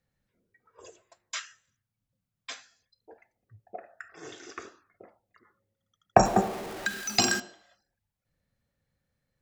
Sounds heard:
cutlery dishes